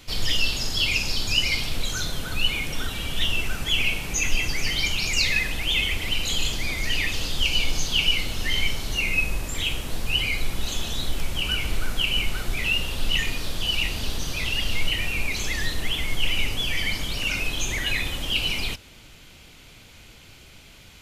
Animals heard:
American Crow, American Robin, Chestnut-sided Warbler, Ovenbird, Rose-breasted Grosbeak, Veery